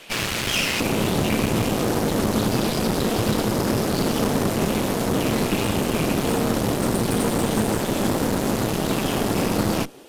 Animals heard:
American Robin, Black-throated Green Warbler, Ovenbird, Red-eyed Vireo